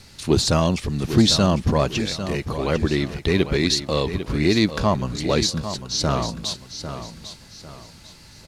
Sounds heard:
human voice